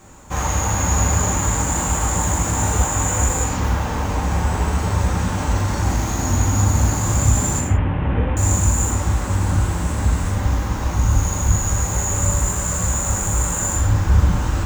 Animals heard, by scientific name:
Tettigonia cantans